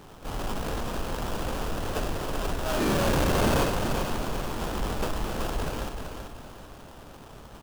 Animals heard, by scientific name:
Leptodactylus podicipinus, Physalaemus albonotatus